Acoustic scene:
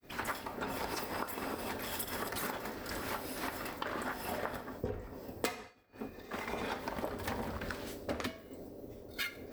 kitchen